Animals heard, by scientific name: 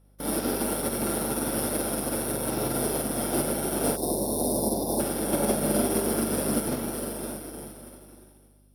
Neoconocephalus triops